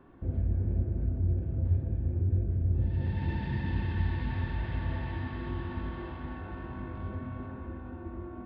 Space ambience: ore mine, deep atmosphere, alien sounds. Hard impact sounds, mechanical screams. Recorded and mastered through audio software, no factory samples. Made as an experiment into sound design, here is the result. Recorded in Ireland.
Made by Michaelsoundfx.
ambience, space